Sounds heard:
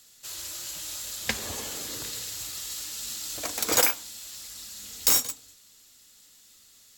cutlery dishes, running water, wardrobe drawer open close